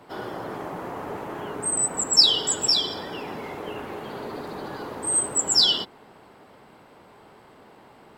bird in the Hague at dawn 3
Bird singing in a city park of the Hague at dawn. Recorded with a zoom H4n using a Sony ECM-678/9X Shotgun Microphone.
Dawn 09-03-2015
birds, city, dawn, field-recording, hague, netherlands